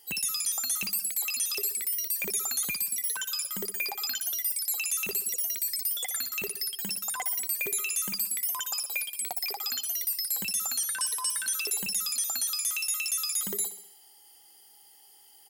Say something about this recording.
bleep bloops
a series of relatively high-pitched bleeps and bloops in a semi-rhythmic pattern.
a sine synth, sampled 'n' sliced 'n' sequenced.